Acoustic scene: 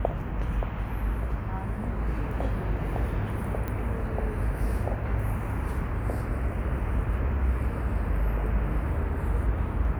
residential area